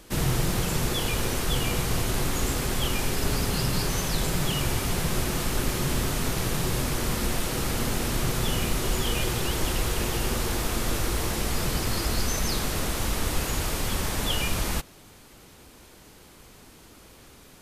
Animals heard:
American Robin, Black-throated Gray Warbler